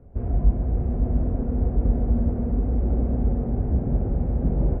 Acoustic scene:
subway